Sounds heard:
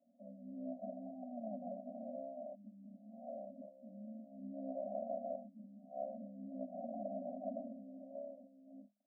musical instrument, music